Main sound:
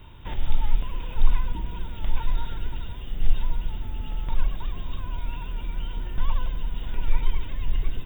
mosquito